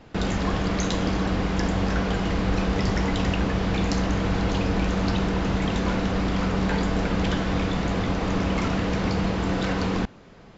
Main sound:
pump